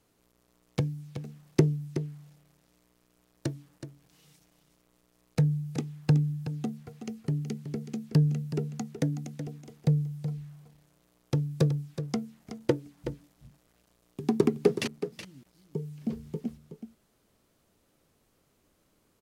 This is just me banging on my bongos. It's really just sampler food.